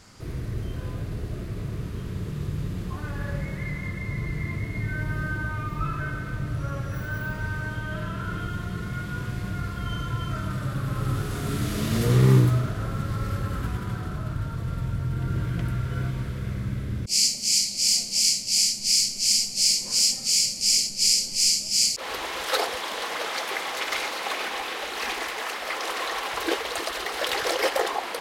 Bana Haffar Morphagene Reel
Created and formatted for the Make Noise Morphagene, this Reel is divided into three sections with like sounds clustered together for ease of navigation.
The first group of splices are glitchy, percussive, experimental, modular snippets. The middle third consists of melodic and chordal washes. The final cluster is a series of field recordings taken from a recent trip to Beirut, Lebanon, with a cut up inspired splice at the very end.
Collectively, I hope this sonic material will inspire the user to mangle, manipulate, and deconstruct to taste.
mgreel, percussive, beirut, cutup